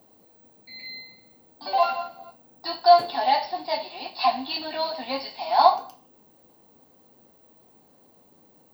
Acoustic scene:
kitchen